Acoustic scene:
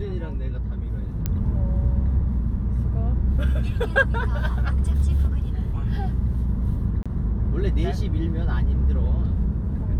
car